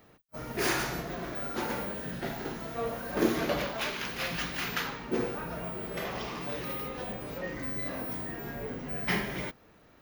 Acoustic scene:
cafe